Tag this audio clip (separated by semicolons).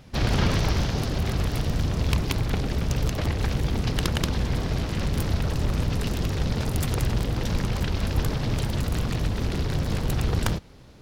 Wild-fire; Fire; Roaring-Flames; Flaming; Burning-house; House